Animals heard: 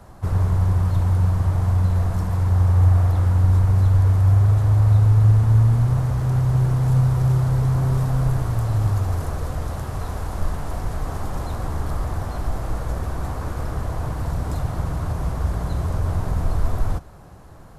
American Robin